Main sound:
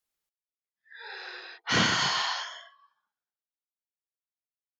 sigh